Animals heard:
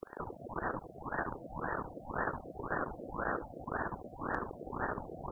Blackburnian Warbler, Chestnut-sided Warbler, Mourning Warbler, Red-eyed Vireo, Wood Thrush